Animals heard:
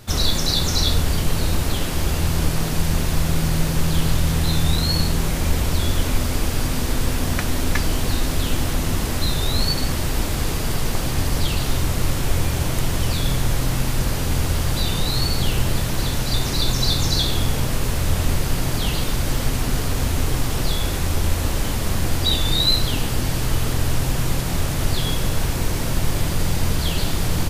Blue-headed Vireo, Dark-eyed Junco, Eastern Wood pewee, Ovenbird